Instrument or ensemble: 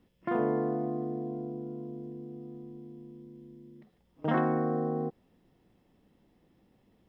electric guitar